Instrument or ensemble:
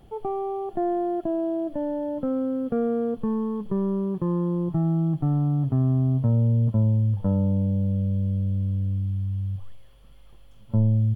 electric guitar